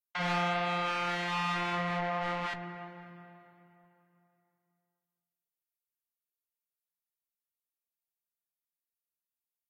Truck Horn Long Length
I created this big truck sound by tunning a virtual electric guitar program. I feel it sound more good for horror genre. Its all free enjoy.
FREE
Big-Truck, Press-Horn, Transport, Truck, Long, Semi-Truck, Longer, Big, Trucker